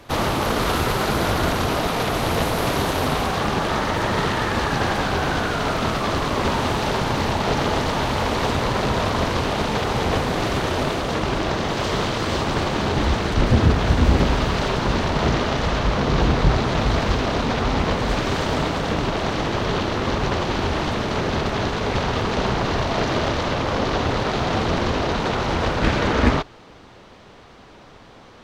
A combination of wind and water sounds to simulate a storm at sea
ocean, sea